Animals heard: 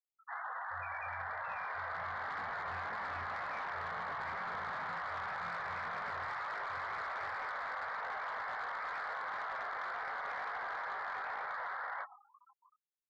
Baltimore Oriole, Eastern Phoebe, Red-winged Blackbird